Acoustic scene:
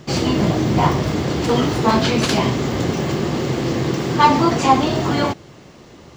subway